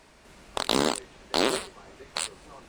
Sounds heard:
fart